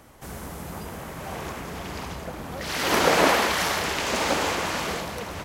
Aquaticparksf2009st
San Francisco Aquatic park 2009 near field recording of waves (small) and birds. In stereo.
ambient, bay, birds, california, field-recording, northern-california, san-francisco, stereo, water, waves